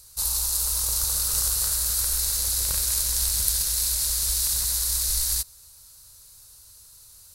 Soda Can Flint and Steel
Soda Can effect edited to sound like flint and steel lighting a fire
Flint, Steel, Soda